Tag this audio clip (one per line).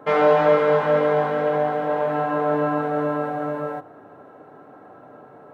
stretching
transformation
trombone